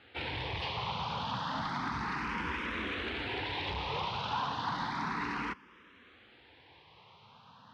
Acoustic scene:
park